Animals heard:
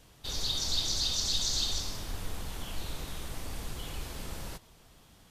Ovenbird, Red-eyed Vireo